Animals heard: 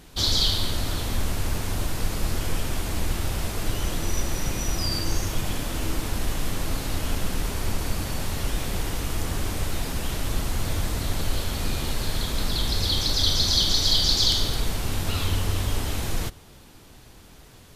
Black-throated Green Warbler, Ovenbird, Yellow-bellied Sapsucker